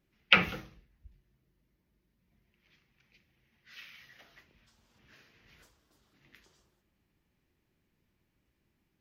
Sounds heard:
wardrobe drawer open close